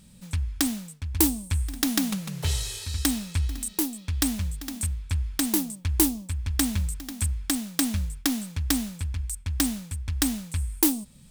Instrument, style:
drum kit, rock